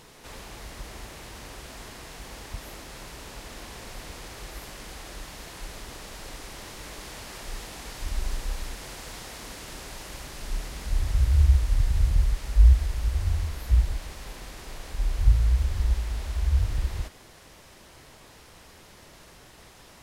breeze tree
wind tree leaves garden contryside